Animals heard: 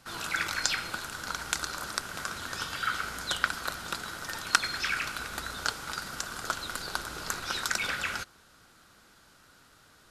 Apapane, Iiwi, Omao